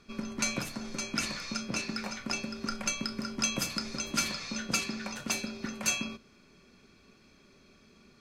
Mridangam in Electroacoustic music
Mridangam is an Indian drum used mainly in Carnatic music (Art music from south India). This is an excerpt recorded from a rehearsal session of an electroacoustic orchestra.
mridangam, drum, geo-ip, percussion, electro-acoustic